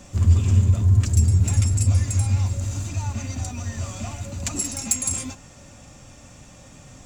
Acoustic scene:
car